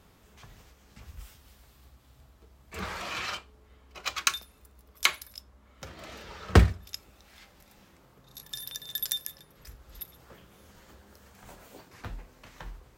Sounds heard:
footsteps, keychain, wardrobe drawer open close